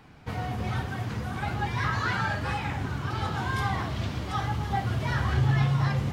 Ambient street sounds followed by noisy women leaving a club.
girls, club, ambient